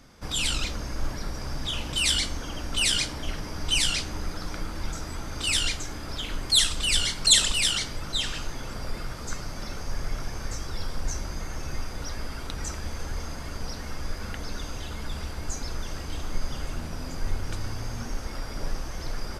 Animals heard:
Boat-billed Flycatcher, Rufous-capped Warbler